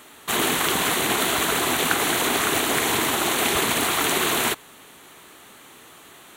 Murmuring, babbling, burbling and brawling brooks in the Black Forest, Germany.OKM binaurals with preamp into Marantz PMD 671.
water, forest, flowing, brook, creek